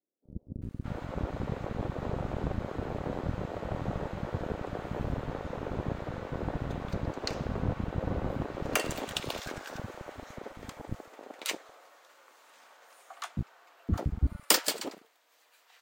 heavy door open close outside to inside
A heavy-duty studio door opening and closing from outside in the loud hallway to inside the studio.
open, loud, heavy, close, closing, opening, quiet, hallway, thud, door, iron, studio